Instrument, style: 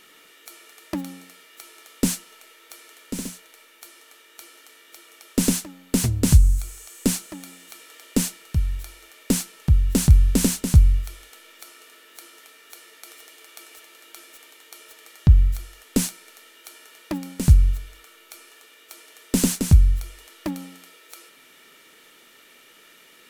drum kit, jazz